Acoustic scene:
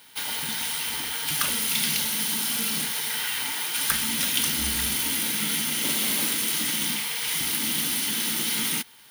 restroom